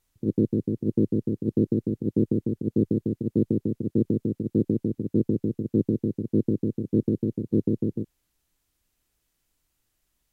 Kind of an alien like alarm.
It was created with my Pulsar Synthesis Synthesizer i build in Pure Data.
Does have a much better effect with some 0.1 s Echo.